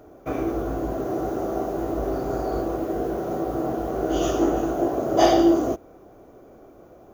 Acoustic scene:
elevator